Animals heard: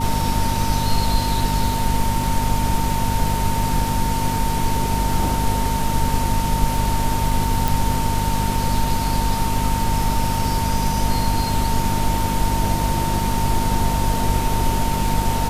Black-throated Green Warbler, Ovenbird